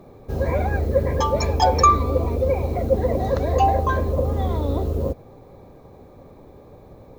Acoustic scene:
car